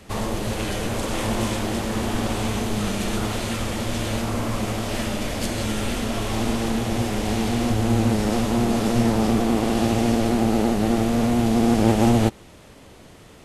slow birds and bees
This is a recording of Bees slowed down